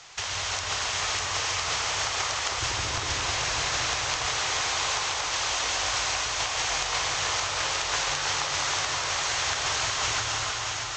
Rain in Bytow
A recording of rain in city named Bytow. Recored with LG K8 LTE
poland, city, rain